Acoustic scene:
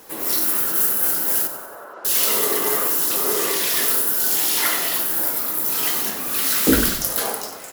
restroom